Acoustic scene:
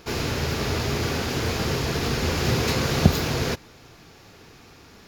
kitchen